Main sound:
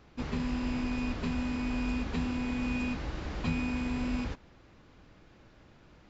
slide rail